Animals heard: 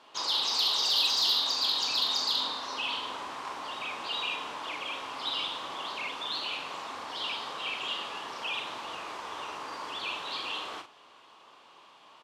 Ovenbird, Red-eyed Vireo